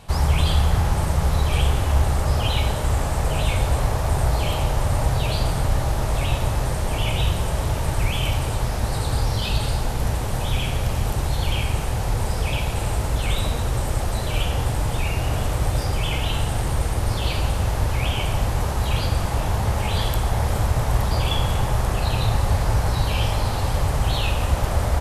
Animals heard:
Common Yellowthroat, Red-eyed Vireo